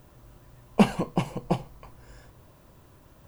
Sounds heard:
cough, respiratory sounds